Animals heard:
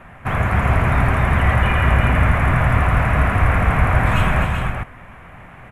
Common Grackle